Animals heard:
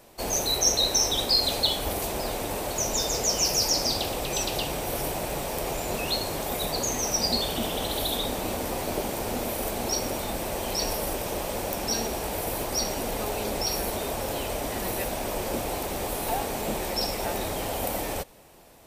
Brown Woodland-Warbler, Cinnamon-chested Bee-eater